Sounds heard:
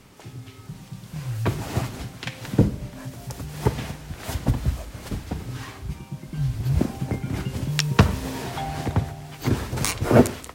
footsteps, phone ringing